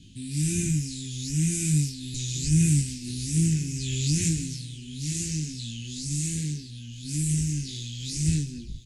una plaga de mosquitos